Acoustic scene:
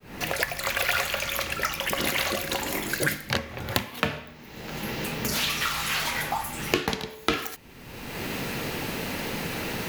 restroom